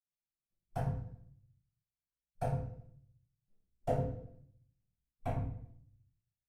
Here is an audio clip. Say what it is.
Kitchen Sink Hit 02
This recording is from a range of SFX I recorded for a piece of music I composed using only stuff that I found in my kitchen.
Recorded using a Roland R-26 portable recorder.
Foley, Cooking, House, Indoors, Kitchen, Percussion, Household, Home